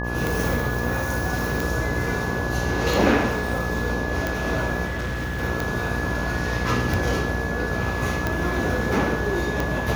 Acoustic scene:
restaurant